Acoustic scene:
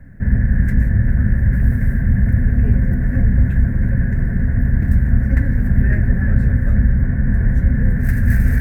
bus